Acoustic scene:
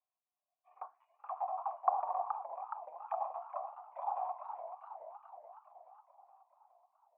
kitchen